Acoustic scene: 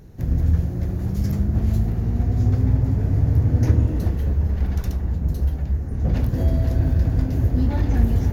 bus